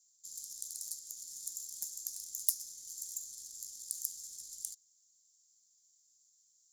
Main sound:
pump